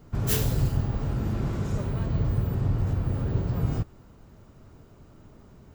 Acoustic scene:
bus